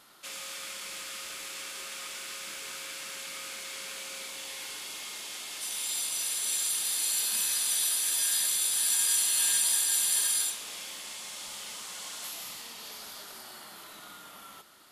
circular saw
cutting, metal, circular, saw